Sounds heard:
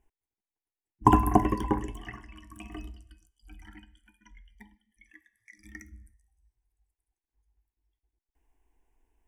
fill (with liquid), liquid